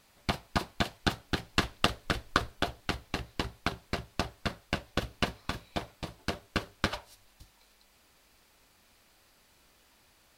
Balloon rubbing
Balloon, Bouncing, rubbing